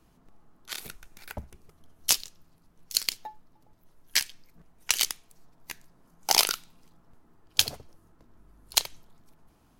Foley used as sound effects for my audio drama, The Saga of the European King. Enjoy and credit to Tom McNally.
This is a succession of sounds of me twisting sticks of raw celery by hand. They make a fairly horrifying bone-crunching sound that can be useful for SFX of breakages and gore. The track needs some cleaning up as some traffic sounds are audible in the background.